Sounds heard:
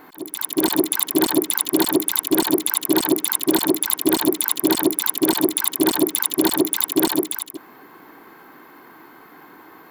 mechanisms